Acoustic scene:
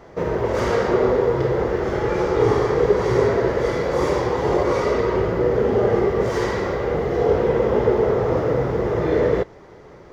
restaurant